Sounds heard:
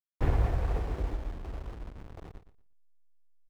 explosion